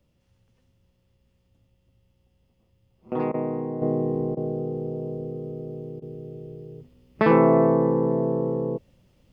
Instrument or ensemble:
electric guitar